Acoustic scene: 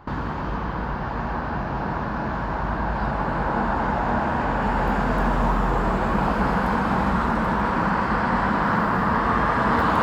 street